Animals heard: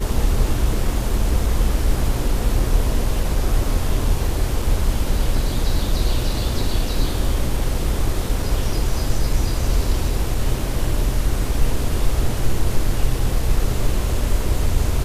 Nashville Warbler, Ovenbird